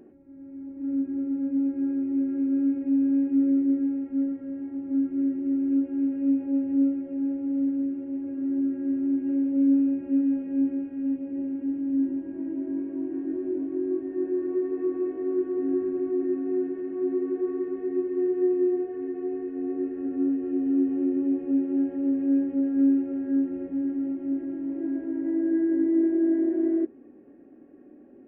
ghostly flute-like ambient soundscape